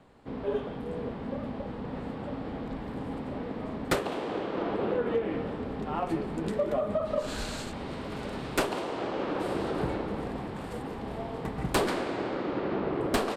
GunRange Mega2
Guys talking and laughing in gun booth, shooting 9mm.